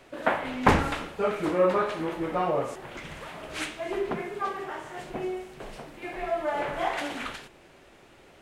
Hospital sounds 4
I recorded this on a visit to a London hospital in May 2008. The sound of nurses and a slamming door.
ambience, atmosphere, door, field-recording, footsteps, hospital, speech, voice